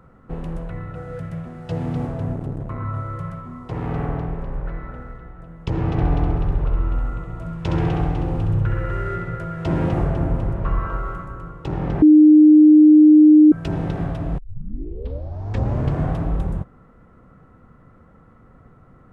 Battle - Cinematic soundtrack music atmo background
action, ambience, ambient, atmo, atmosphere, background, background-sound, Beat, Cinematic, drama, dramatic, music, phantom, sinister, soundtrack, thrill